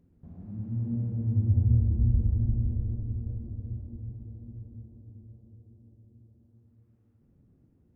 deep sea groan
A deep sub groan, created using Native Instruments Massive. No additional processing.